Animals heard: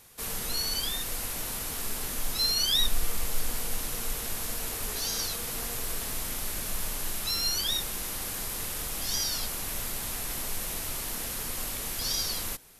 Hawaii Amakihi